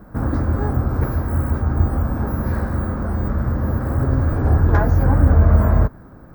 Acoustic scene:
bus